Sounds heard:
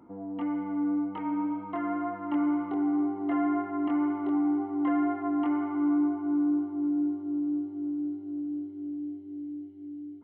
piano, keyboard (musical), musical instrument, music